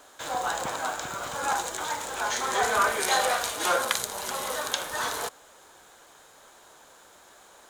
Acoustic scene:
restaurant